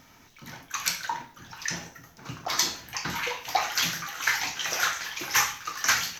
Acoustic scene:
restroom